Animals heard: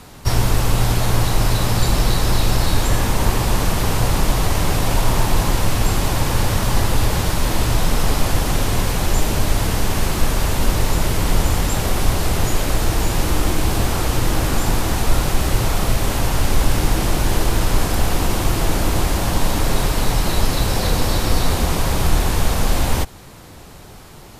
Brown Creeper, Ovenbird